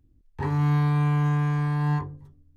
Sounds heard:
bowed string instrument, musical instrument, music